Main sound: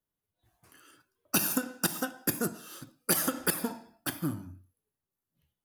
cough